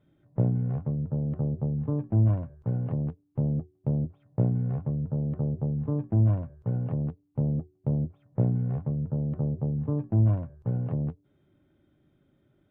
Bass loops 014 short loop 120 bpm
dance, onlybass, hip, bpm, beat, 120bpm, 120, rhythm, groovy, bass, drum-loop, funky, hop, drum, percs, groove, drums, loops, loop